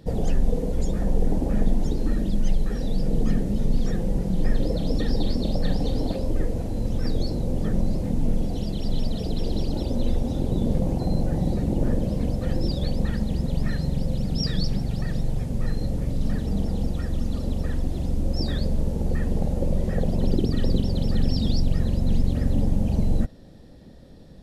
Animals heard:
Erckel's Francolin, Hawaii Amakihi, Warbling White-eye